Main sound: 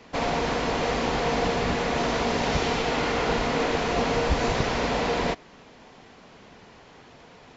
fan